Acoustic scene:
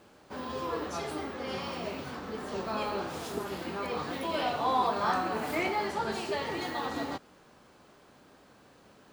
cafe